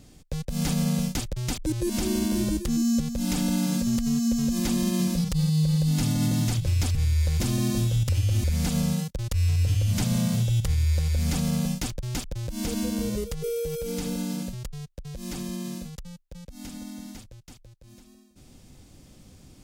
Lost Moons -=- Mirroring
An 8bit tune designed with Denver in mind.... o_0